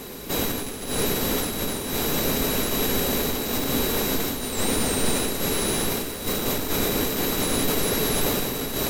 PCM Unplugged Microphone Jack Noise Recording
Recording of noise produced by unplugged microphone jack on my computer. Weird whistle sound moving from 6.5 kHz to 15 kHz randomly with pink noise on background. Removed DC part of the sound and normalised with Audacity. Sound was cut to make it loopable.
Please make sure to mention me in credits.